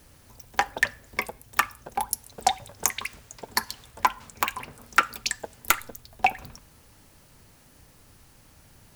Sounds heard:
drip, liquid